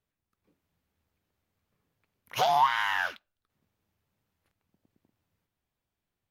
A few different options for a high monster/creature scream, or maybe it's just me after a project crash. It's fun to be a monster.